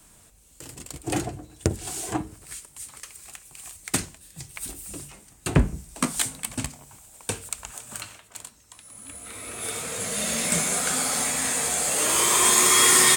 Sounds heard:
footsteps, vacuum cleaner, wardrobe drawer open close